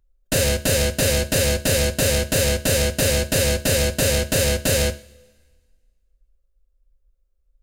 xKicks - Bypass thy Heart
Im sorry I haven’t been uploading lately… I really can’t give a reason as to why i haven’t been uploading any of the teaser kicks lately, nor have i given any download links for the actual xKicks volumes 1 or 2…
Ive actually finished xKicks volumes 1 - 6, each containing at least 250 unique Distorted, Hardstyle, Gabber, Obscure, Noisy, Nasty kicks, and I’m about to finish xKicks 7 real soon here.
Here are various teasers from xKicks 1 - 6
Do you enjoy hearing incredible hard dance kicks? Introducing the latest instalment of the xKicks Series! xKicks Edition 2 brings you 250 new, unique hard dance kicks that will keep you wanting more. Tweak them out with EQs, add effects to them, trim them to your liking, share your tweaked xKicks sounds.
xKicks is back with an all-new package featuring 250 Brand new, Unique Hard Dance kicks. xKicks Edition 3 features kicks suitable for Gabber, Hardstyle, Jumpstyle and any other harsh, raw sound.
Add EQ, Trim them, Add Effects, Change their Pitch.